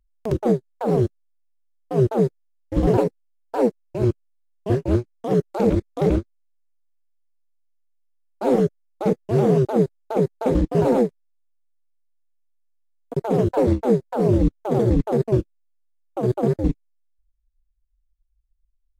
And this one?
Experimentation with programs that i "Rediscovered". I didn't think these "New" programs were worthy of using, but to my surprise, they are actually extremely interesting to work with!
These are really some bizarre effects that were produced with the new programs.
Alien, Alien-Species, Crazy, Nonsense, Outer-Space, Paranormal, Sci-fi, Strange, Unusual, Vocal, Weird